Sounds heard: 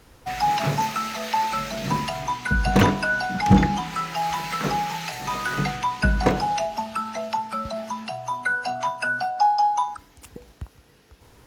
door open close, phone ringing, toilet flushing